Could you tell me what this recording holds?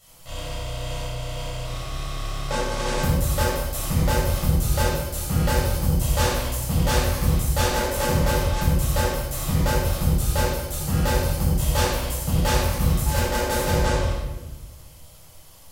This sound was created with layering and frequency processing.
BPM 172
Key F# maj